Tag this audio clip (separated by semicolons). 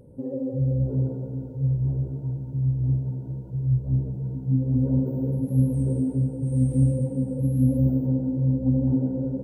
electronic; wave; fx; space; effect; sound-effect; sound; synth